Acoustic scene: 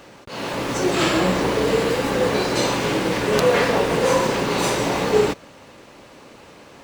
restaurant